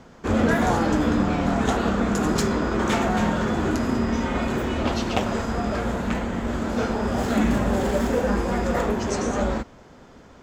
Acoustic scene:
crowded indoor